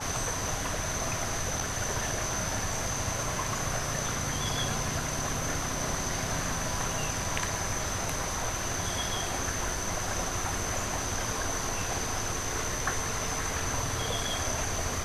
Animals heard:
Yellow-throated Euphonia